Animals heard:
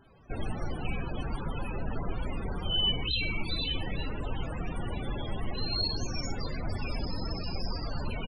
Hermit Thrush, Orange-crowned Warbler